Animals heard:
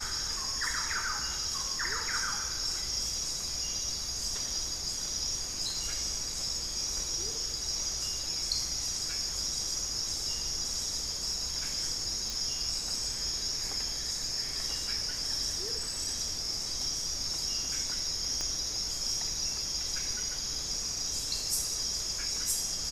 Amazonian Motmot, Buff-throated Woodcreeper, Gray Antbird, Thrush-like Wren, unidentified bird